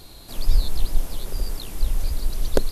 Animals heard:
Eurasian Skylark